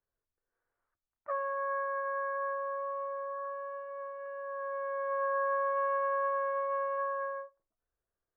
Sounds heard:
trumpet, brass instrument, musical instrument, music